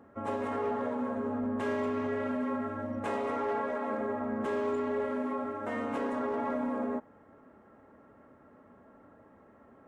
La volée cloches d'Amiens Cathedral france
this is the sound of the bells at the amiens cathedral in france ,recorded with a blackberry voice note .